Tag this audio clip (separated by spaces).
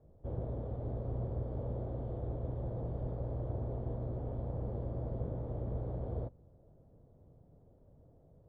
birds ambience animals car-passing ambiance rural engine garden meadow-land calm ambient farm nightly tractor farmland farmwork cicadas country japan night nature atmosphere rain guesthouse rainy field-recording countryside crickets farmhouse